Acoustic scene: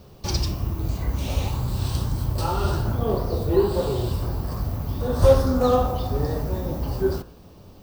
residential area